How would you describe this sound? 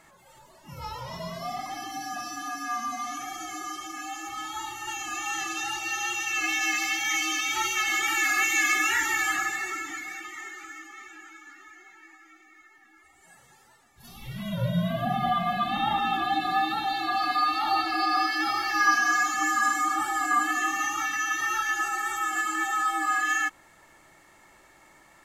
strange sound design, . Second step of processing of the bunker singing sample in Ableton. Added Waves's R360 (binaural reverb, or I think 5.0 reverb ).